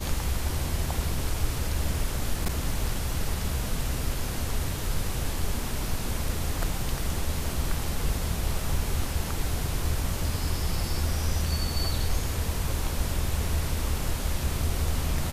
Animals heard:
Black-throated Green Warbler